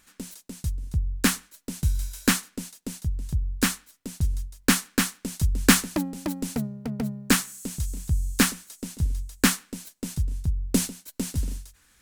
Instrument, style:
drum kit, latin